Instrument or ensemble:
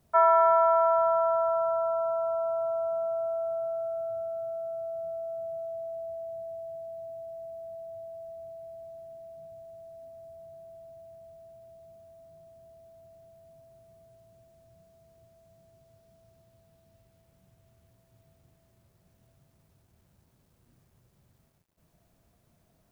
tubular bells